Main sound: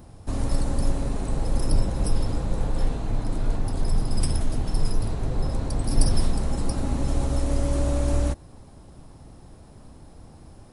bus